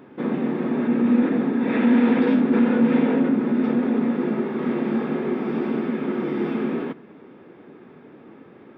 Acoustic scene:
subway